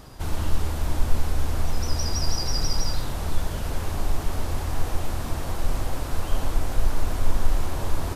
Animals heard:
Blue-headed Vireo, Yellow-rumped Warbler